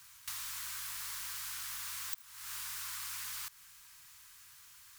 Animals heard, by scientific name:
Poecilimon jonicus